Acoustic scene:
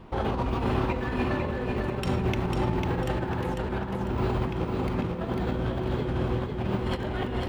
restaurant